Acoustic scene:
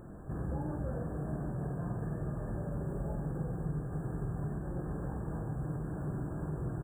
subway